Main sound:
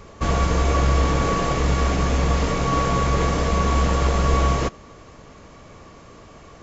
fan